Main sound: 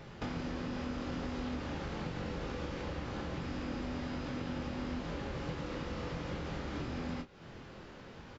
slide rail